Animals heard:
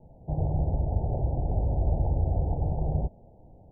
Ovenbird